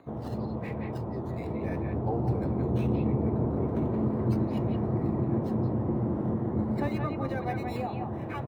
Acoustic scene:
car